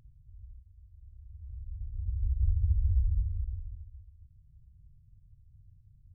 Great on subwoofer!
frequency, lo-fi, low, modulation, rumble, sub, volume